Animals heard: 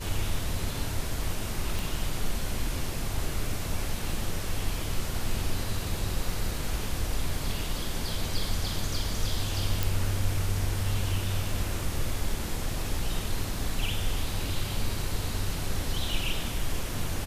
Eastern Wood pewee, Ovenbird, Red-eyed Vireo